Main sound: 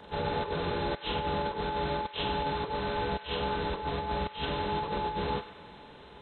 valve